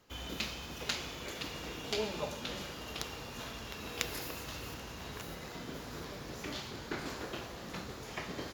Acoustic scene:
subway station